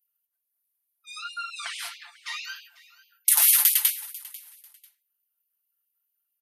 creaky wood door close
Creaky wooden door closing.